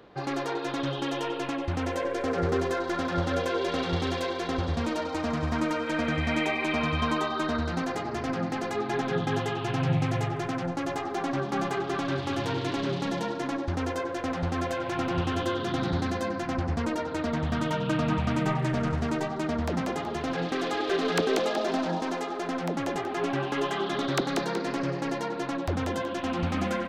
Game loop for underwater music for level 3 'Ocean Turtle Coral Reef' (Sân Hô Rùa Biển - ปะการังเต่า) of game Đôn Hổ. Create use Garageband and World Music and Remix Tools Jam Pack. 2018.06.04 14:55